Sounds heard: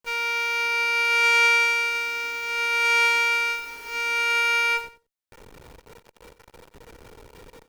bowed string instrument, musical instrument, music